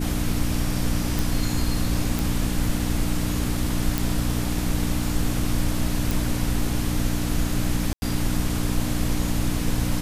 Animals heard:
Black-throated Green Warbler